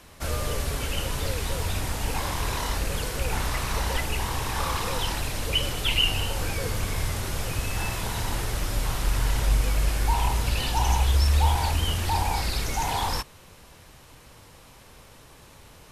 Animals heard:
Common Bulbul